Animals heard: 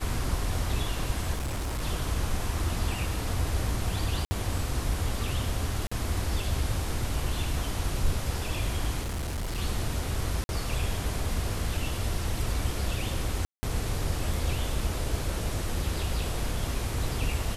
Red-eyed Vireo